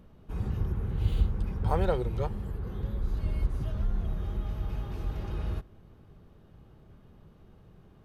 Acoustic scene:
car